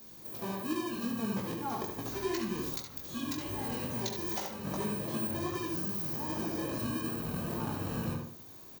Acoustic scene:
car